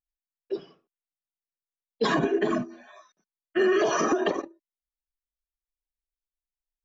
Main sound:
cough